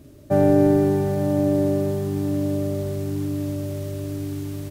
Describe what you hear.
Tape El Guitar 11
el, lofi, tape, collab-2, guitar, mojomills, Jordan-Mills, vintage, lo-fi